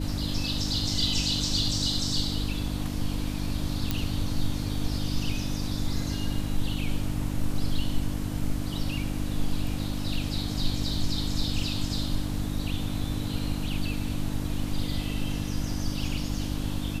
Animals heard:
Black-throated Blue Warbler, Chestnut-sided Warbler, Ovenbird, Red-eyed Vireo, Scarlet Tanager, Wood Thrush